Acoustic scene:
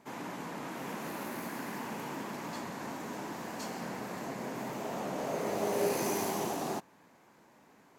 street